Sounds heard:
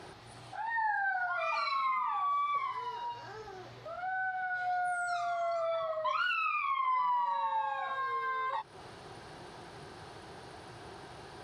dog, domestic animals and pets, animal